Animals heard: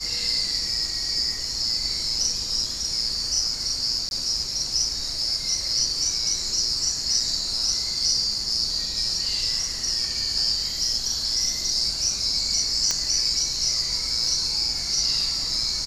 Black-faced Antthrush, Cobalt-winged Parakeet, Dusky-throated Antshrike, Hauxwell's Thrush, Mealy Parrot